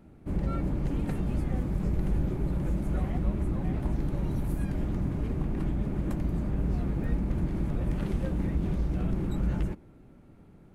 Inside the plane, just before taking off. You can hear the pilot sayin' "Cabin crew, prepare for take off"